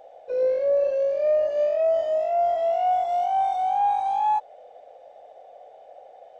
Created with granulab and cool edit from mangled voices inspired by jillys arcade sounds. Who remembers Jilly's Arcade?
granular, synthesis, jillys